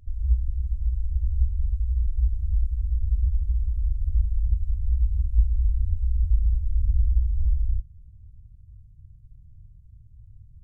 I don't remember making this, but I'm pretty sure all I did was run some white noise through bassboost a couple times. It works for earthquakes, distant tiger roars, and other subsonic sounds.
bass, disaster